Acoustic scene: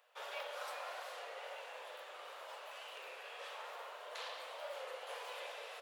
crowded indoor